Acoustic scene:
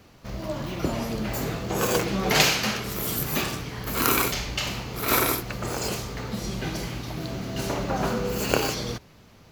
restaurant